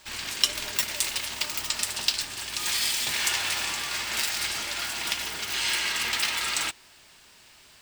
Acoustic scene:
kitchen